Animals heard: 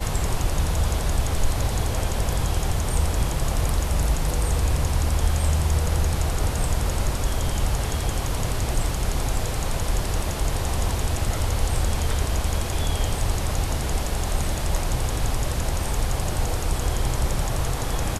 Blue Jay, unidentified bird